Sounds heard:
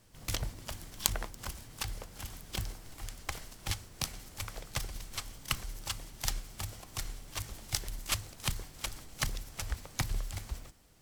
run